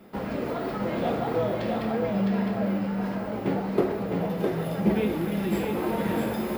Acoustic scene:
cafe